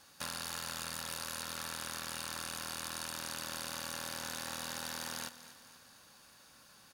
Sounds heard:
tools